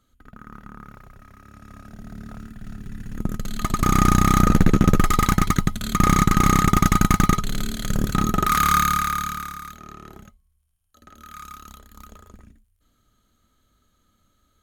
MILK FROTHER ON MIC CABLE 1
Took hand held electric milk frother and played the mic cable with it. Sounds like a construction site.
drill, noise